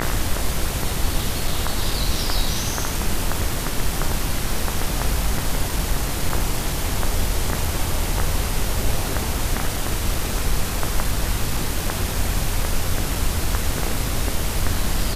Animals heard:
Black-throated Blue Warbler, Ovenbird